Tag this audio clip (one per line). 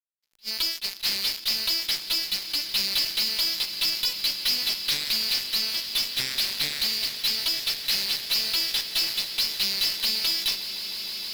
synth
techno
elektro
electro
ambient
bpm-140
new
modern